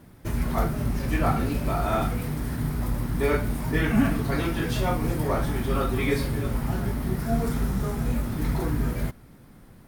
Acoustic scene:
restaurant